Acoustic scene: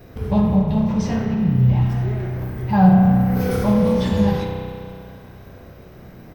bus